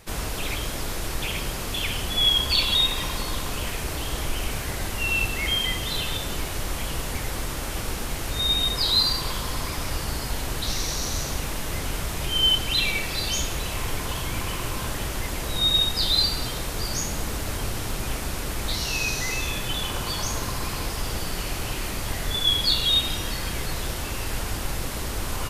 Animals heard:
Hermit Thrush, Pacific-slope Flycatcher, Western Tanager